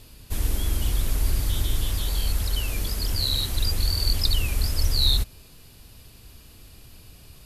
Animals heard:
Eurasian Skylark